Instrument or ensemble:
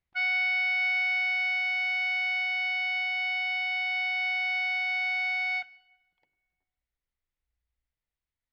accordion